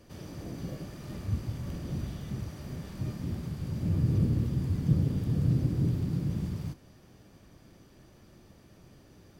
Evening in the interior of Minas Gerais, Brazil.
Mosquitoes and light rain with thunderstorms.
belo-horizonte, brasil, brazil, cachoeiras, countryside, field-recording, minas-gerais, Mosquitoes, nature, rain, rio-acima, rural, tangara, thunderstorm